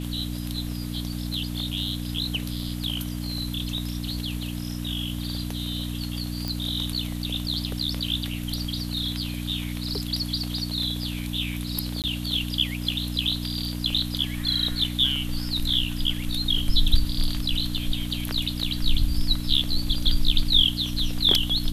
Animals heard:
Erckel's Francolin, Eurasian Skylark